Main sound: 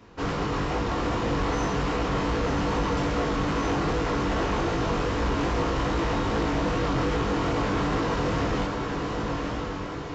pump